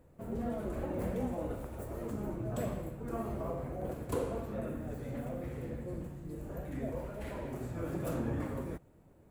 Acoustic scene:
crowded indoor